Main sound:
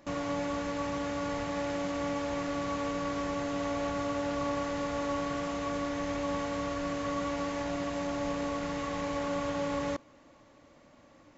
fan